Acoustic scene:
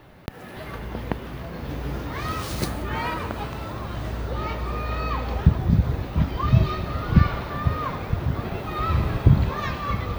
residential area